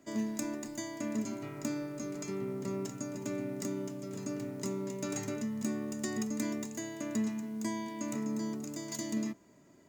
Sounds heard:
guitar, plucked string instrument, musical instrument, music